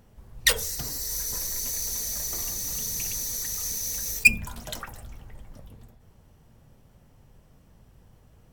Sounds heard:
sink (filling or washing), water, domestic sounds and home sounds